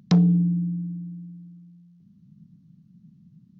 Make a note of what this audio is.
maadal-01-dhin
Recorded by the author! धिन -
Microphone: lavalier microphone
Side of Maadal: Larger Side
Fingers used: Index, Middle, Ring, Little
Hit type: open sound (leave the membrane right after hitting it)
Wikipedia Introduction:
B-Scale, dhin, maadal